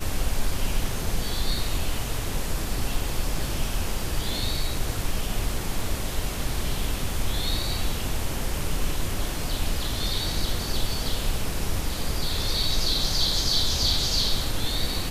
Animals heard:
Hermit Thrush, Ovenbird